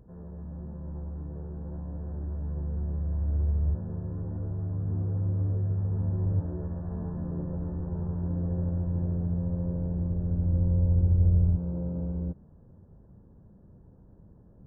a space sounding ambient sound backwards
Game, Fi, Sci, Sound